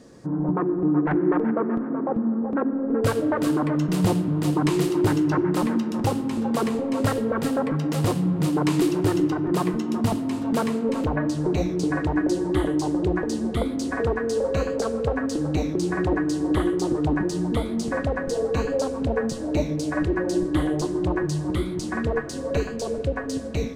Day 5 5th July AlienXXX Nostromo
Day 5. A loop made from bits of these sounds by AlienXXX:
The name, you ask? I was trying to remember the name of the Novakill VST promoted in dare-39. But 'Nostromo' got there first, and then I found it was coincidental.
Edited in Audacity- reverb added.
This is a part of the 50 users, 50 days series I am running until 19th August- read all about it here.